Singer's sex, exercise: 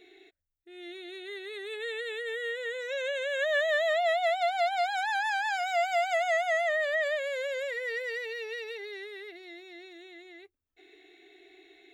female, scales